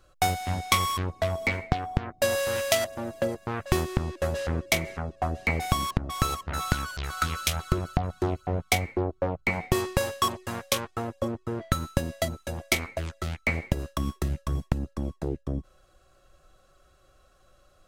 Mediso Vate
60bpm, Gb, mixolydian